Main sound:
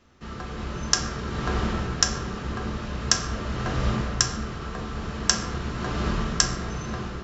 valve